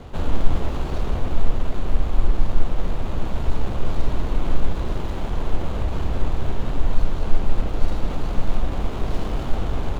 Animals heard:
Blue-headed Vireo, Red-eyed Vireo